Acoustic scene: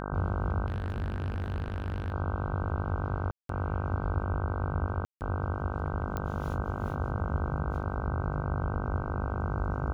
car